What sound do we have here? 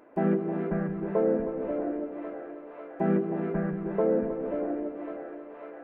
Synth Loop 15
Synth stabs from a sound design session intended for a techno release.
design, experimental, loop, oneshot, pack, techno